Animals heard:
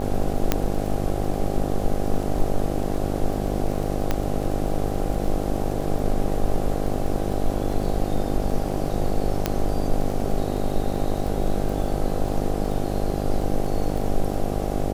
Winter Wren